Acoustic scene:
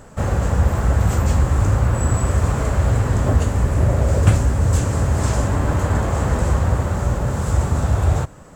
bus